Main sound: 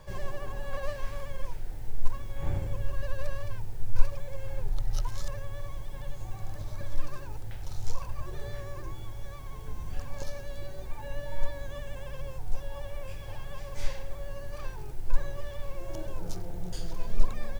mosquito